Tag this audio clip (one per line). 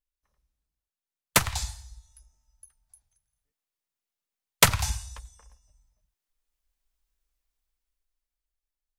fire
gun
hit
rifle
shot
target
weapon